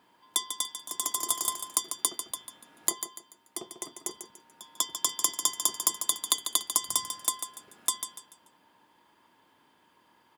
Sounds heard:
tap, glass